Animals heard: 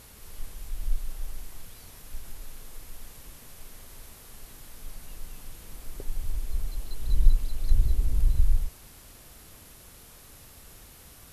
Hawaii Amakihi